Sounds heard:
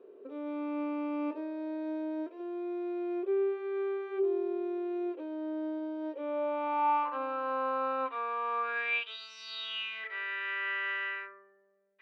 bowed string instrument, musical instrument, music